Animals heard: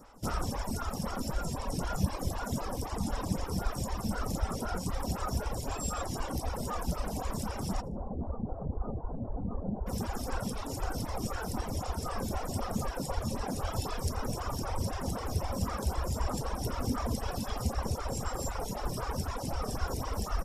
American Crow, Cedar Waxwing